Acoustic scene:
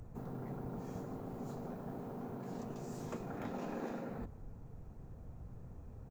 car